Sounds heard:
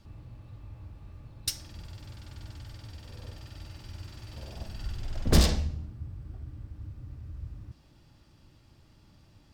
train, rail transport, vehicle